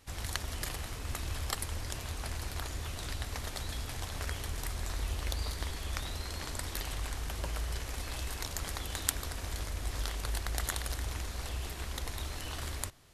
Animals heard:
Black-capped Chickadee, Eastern Wood-Pewee, Red-eyed Vireo